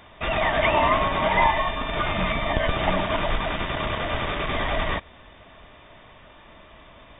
radio reception noise with alien girls voices modulations
electronic algorithmic sonic objects
radio-astronomy, exomusicology, alien-voices, sonic-object, alien-girl